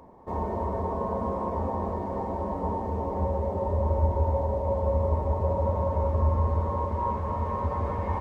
sound loop from a satellite recording of Jupiter…